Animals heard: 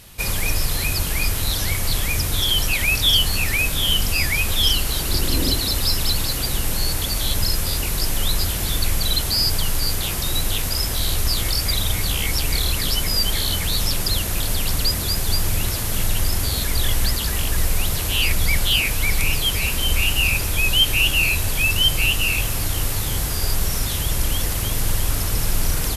Eurasian Skylark, Hawaii Amakihi, Red-billed Leiothrix